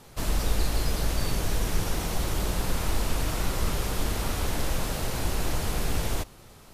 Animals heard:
Winter Wren